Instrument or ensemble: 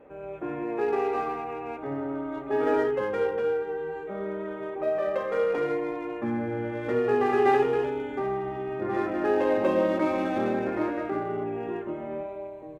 accompanied violin